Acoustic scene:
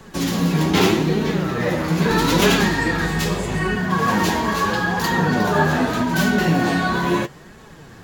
restaurant